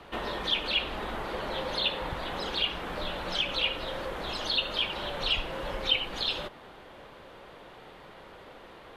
Cyprus dawn chorus
A recording i made last April outside my house in Cyprus.You can hear house sparrows, a collared dove, a rooster in the distance and a bird which i don't know what it is.
Update.
After many years I found out that the unknown bird in the recording was a quail.
Some people in Cyprus grow up quails either for the eggs they produce and they pickle them, or some others like the meat of the quail when they grow up.
I used my minidisc recorder with a stereo microphone but the sound is mono because my laptop hasn't got a stereo line in.
ambient-sound, birds, cyprus, dawn-chorus